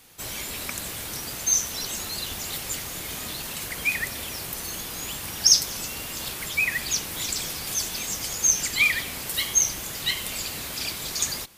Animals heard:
Speckled Mousebird, Spotted Morning-Thrush